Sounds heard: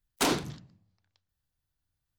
gunshot and gunfire, explosion